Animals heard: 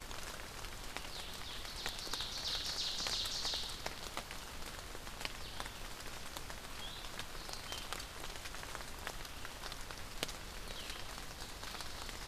Blue-headed Vireo, Ovenbird